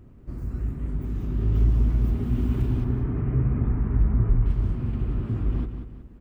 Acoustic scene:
car